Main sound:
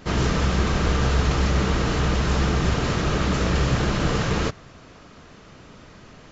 fan